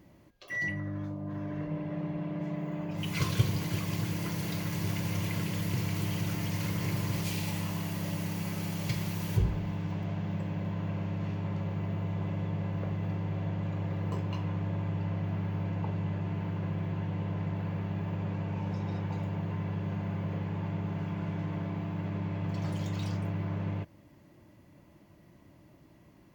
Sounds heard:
microwave, running water